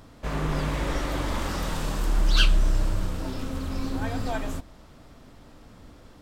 Quiet suburban morning (Brazil)
This is a recording I did of my street in a suburban neighborhood of a small Brazilian city. In the middle of the recording, a car stops and two women talk for a little moment.
ambient, morning, quiet